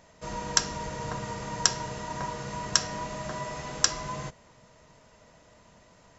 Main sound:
valve